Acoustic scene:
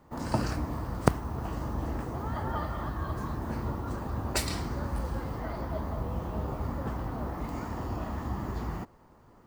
park